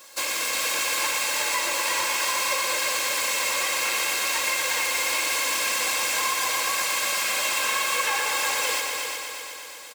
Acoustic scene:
park